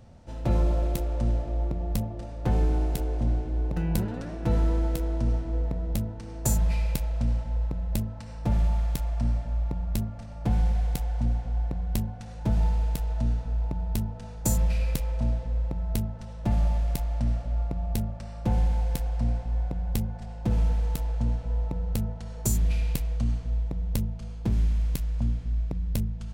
cool swing.
Synths:Ableton live,reason,kontakt.
Sounds download: